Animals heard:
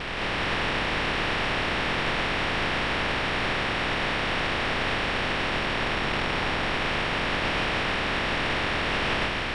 Black-throated Green Warbler, Ovenbird, Red-eyed Vireo